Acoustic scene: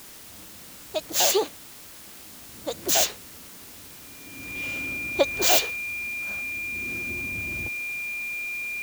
park